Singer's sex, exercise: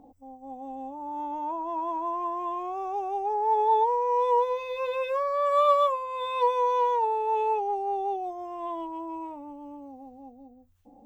male, scales